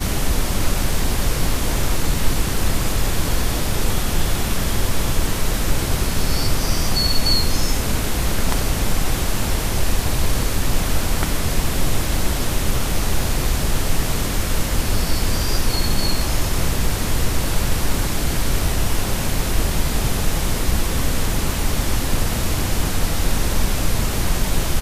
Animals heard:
Black-throated Green Warbler